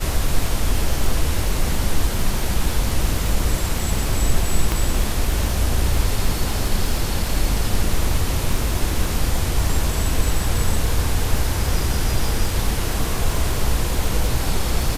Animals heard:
Dark-eyed Junco, Golden-crowned Kinglet, Yellow-rumped Warbler